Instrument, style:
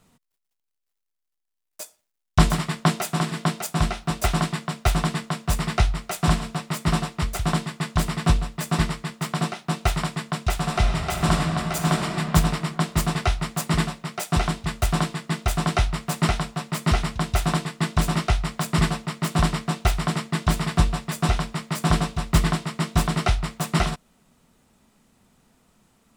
drum kit, latin